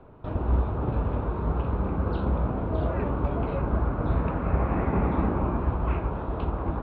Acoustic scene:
residential area